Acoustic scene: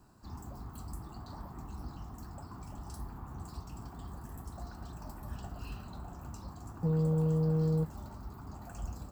park